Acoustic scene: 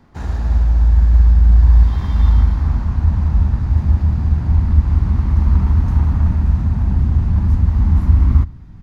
residential area